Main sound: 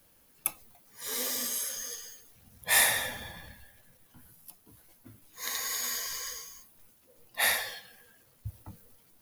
sigh